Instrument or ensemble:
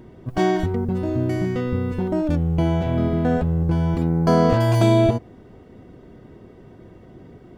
acoustic guitar